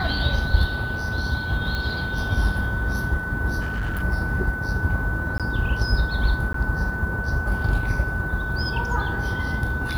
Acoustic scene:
park